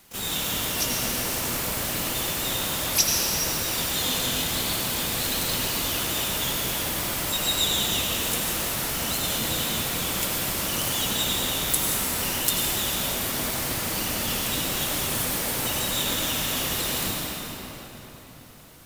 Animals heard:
Green-winged Pytilia